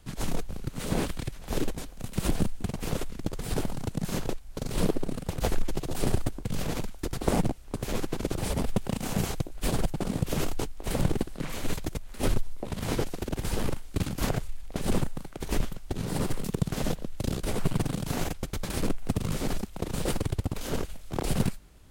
fotsteg mjuk snö 4
Footsteps in soft snow. Recorded with Zoom H4.
footsteps, soft